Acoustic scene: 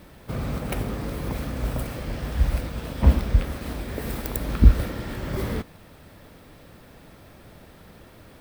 residential area